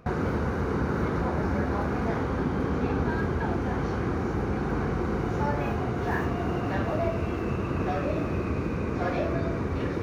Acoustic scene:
subway